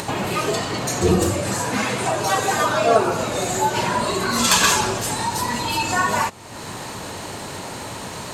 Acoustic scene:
cafe